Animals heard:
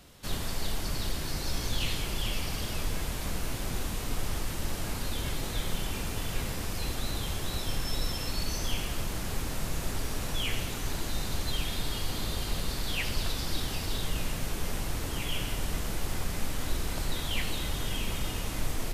Black-throated Blue Warbler, Black-throated Green Warbler, Ovenbird, Veery